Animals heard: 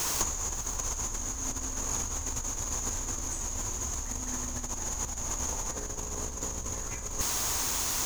Long-tailed Manakin, Tennessee Warbler